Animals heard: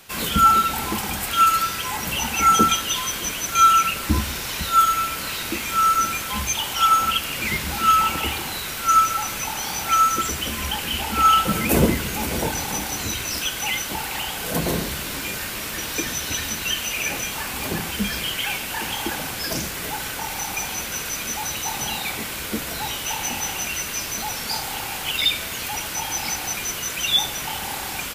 Ring-necked Dove, Tropical Boubou